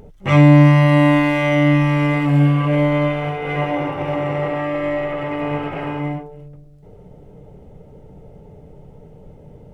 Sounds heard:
bowed string instrument, musical instrument, music